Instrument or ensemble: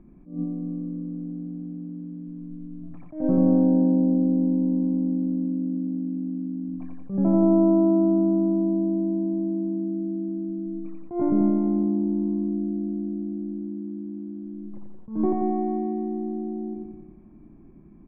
electric guitar